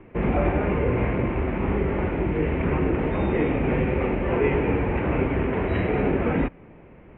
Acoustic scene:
subway station